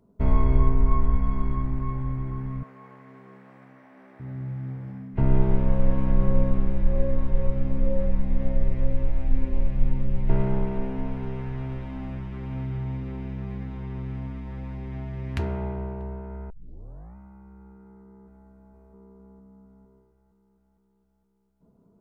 FILM SCORE
Made with Garageband for 30 minutes. You can use this for trailers and intros or whatever it can be. It's sort of dramatic/suspenseful. Only used my keyboard to make this.
bass, cinematic, digital, drama, drum, film, Garageband, intro, movie, orchestra, piano, score, synth, trailer, violin